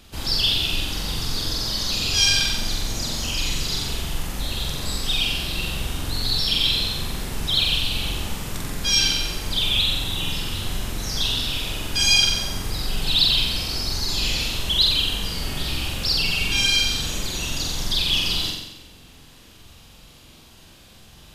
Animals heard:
Black-and-white Warbler, Blue Jay, Chestnut-sided Warbler, Eastern Wood pewee, Ovenbird, Red-eyed Vireo